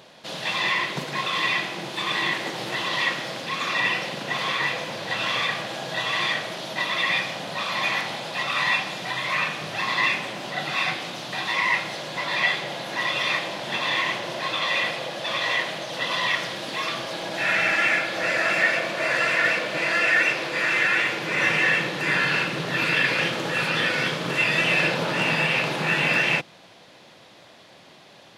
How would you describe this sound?
Starlings loudspeaker - Ciampino
Ciampino Airport: a moment of relative quiet, the noise of people walking and trolley on the asphalt. Suddenly attacks a loudspeaker with an hilarious series of verses of various birds at high volume. Recorded with a Zoom H4n.
Aeroporto di Ciampino: un momento di relativa quiete, persone che camminano e rumore dei trolley sull'asfalto. Improvvisamente attacca un altoparlante con una serie esilarante di versi di vari uccelli ad alto volume. Registrato con uno Zoom H4n.
public-address, field-recording